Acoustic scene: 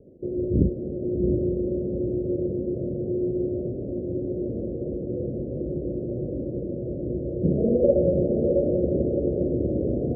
subway station